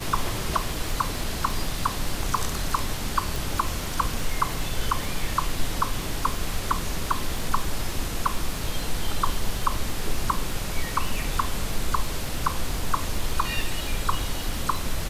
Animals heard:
Eastern Chipmunk, Hermit Thrush, Winter Wren